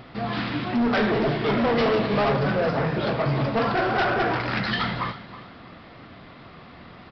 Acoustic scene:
crowded indoor